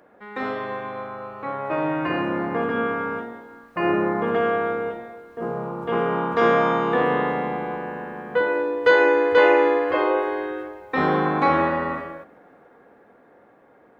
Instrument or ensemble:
solo piano